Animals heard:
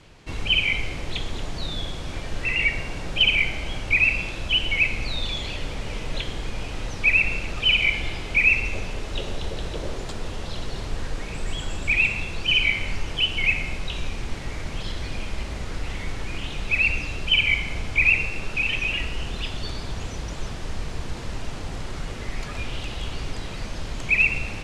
American Robin, Black-capped Chickadee, Red-winged Blackbird, Swainson's Thrush